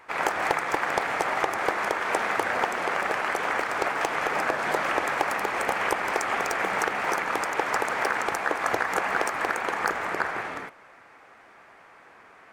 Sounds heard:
applause, human group actions